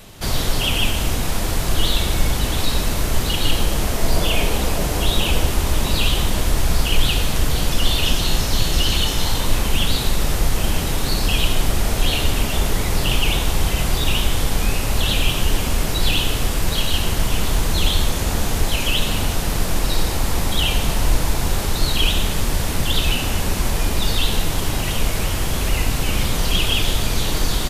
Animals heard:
Ovenbird, Red-eyed Vireo, Rose-breasted Grosbeak